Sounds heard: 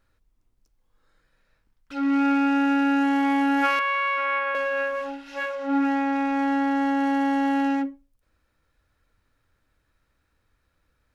wind instrument and woodwind instrument, musical instrument, music